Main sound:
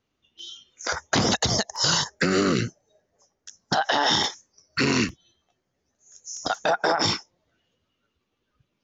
throat clearing